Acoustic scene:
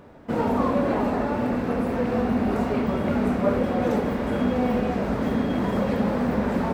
subway station